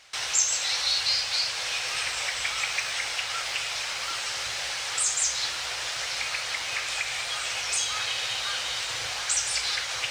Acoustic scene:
park